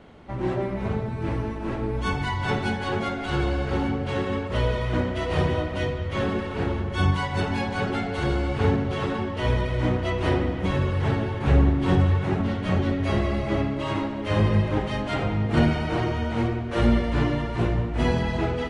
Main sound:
violin